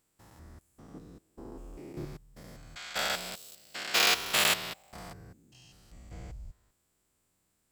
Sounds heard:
door open close, footsteps, keychain